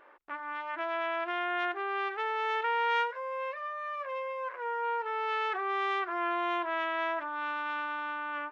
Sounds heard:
trumpet, brass instrument, musical instrument, music